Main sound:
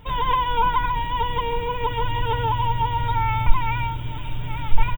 mosquito